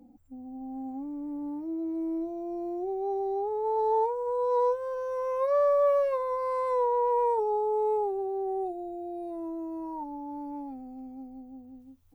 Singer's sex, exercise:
male, scales